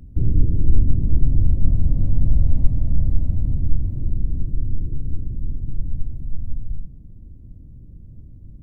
Rocketship Taking Off
Made with Audacity.
rocketship, spaceship